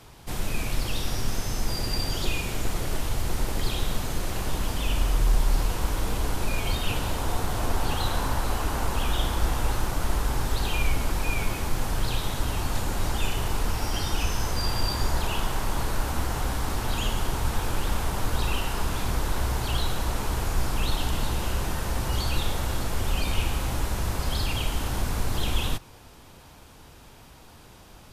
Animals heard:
Black-throated Green Warbler, Red-eyed Vireo, Tufted Titmouse